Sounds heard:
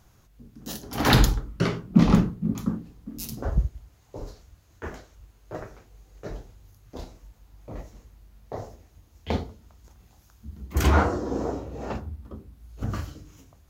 door open close, footsteps, wardrobe drawer open close